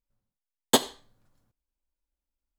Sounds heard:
tap